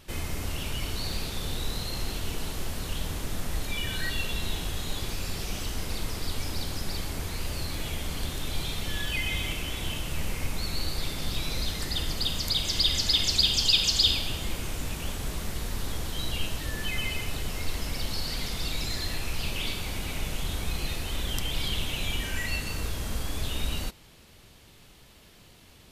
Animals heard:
Black-throated Blue Warbler, Blackburnian Warbler, Eastern Wood pewee, Ovenbird, Red-eyed Vireo, Rose-breasted Grosbeak, Veery, Wood Thrush